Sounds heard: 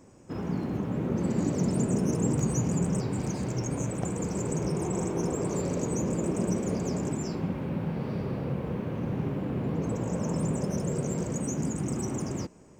bird vocalization and bird call and bird song, bird, wild animals, animal